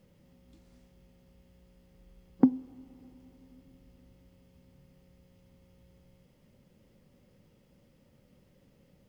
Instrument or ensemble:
electric guitar